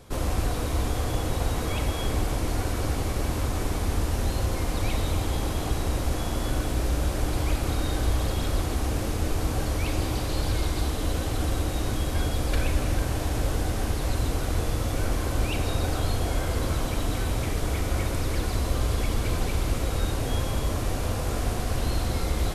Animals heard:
Great Crested Flycatcher